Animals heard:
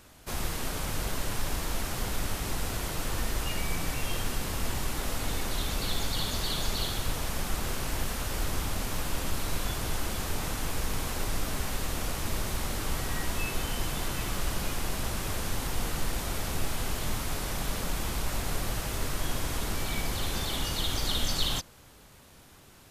Hermit Thrush, Ovenbird